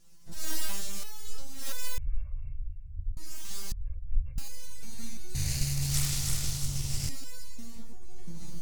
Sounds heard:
dog, domestic animals and pets, animal